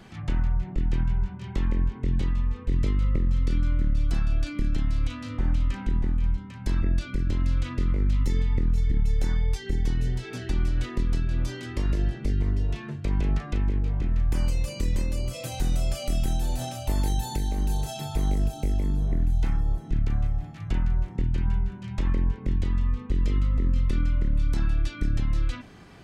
Heavy - Jazzy Jam at 94 BPM key of D minor.
Music, Minor, BPM, 04, Loop, D